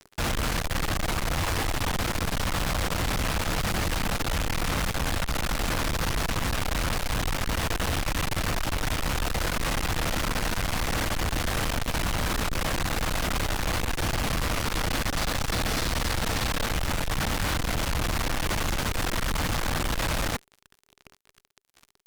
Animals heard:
Ovenbird